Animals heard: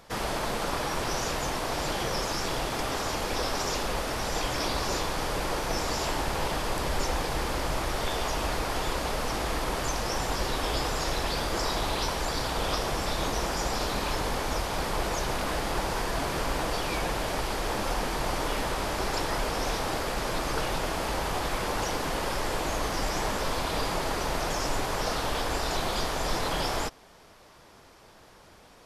Cabanis's Wren